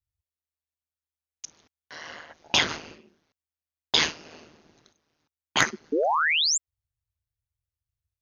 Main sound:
cough